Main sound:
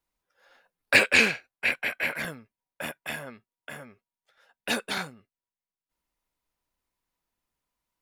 cough